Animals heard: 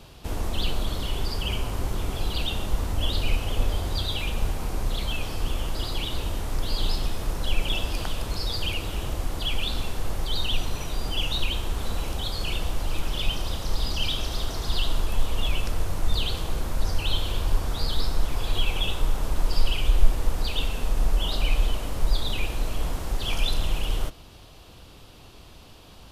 Black-throated Green Warbler, Ovenbird, Red-eyed Vireo